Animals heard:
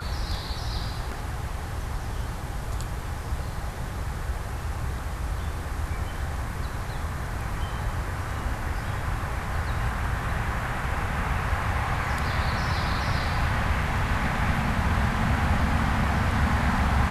Common Yellowthroat